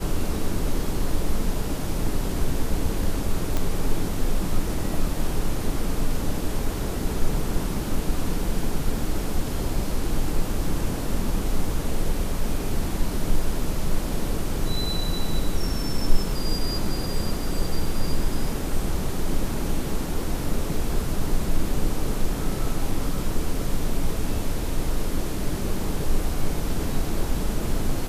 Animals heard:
White-throated Sparrow